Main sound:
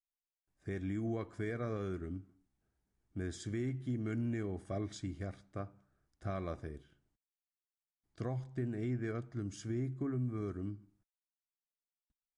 speech